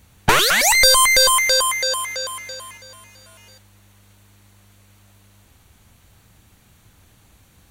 comet high C portamento from low F
A portamento slide from the lowest key (F) to the highest (C) on the comet program from Yamaha pss170
comet, portamento